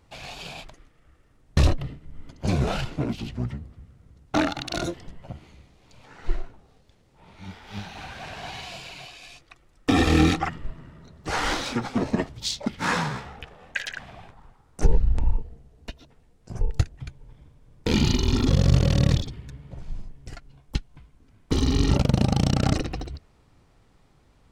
Monster belches + watery belches
Noises I made with my mouth into a Superflux PRO-268A and then heavily processed using compression, multitracking and messing around with formants and pitch.
A collection of belches and burps, with some rather disgusting watery belches at the end.
At some point in the future I'll cut these files up into smaller pieces and remove irrelevant parts.